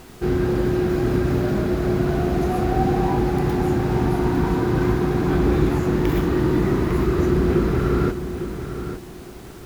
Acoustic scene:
subway